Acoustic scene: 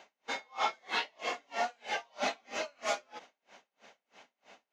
restaurant